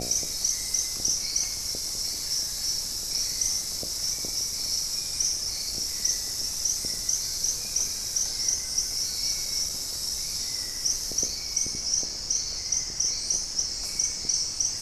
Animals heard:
Buff-throated Woodcreeper, Gray-fronted Dove, Hauxwell's Thrush, Long-billed Woodcreeper